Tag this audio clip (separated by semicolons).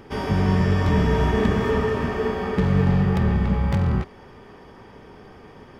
Alien; Soundscape; Scary; Dark; Game-Creation; Soundcluster; SF; Science-Fiction; Horror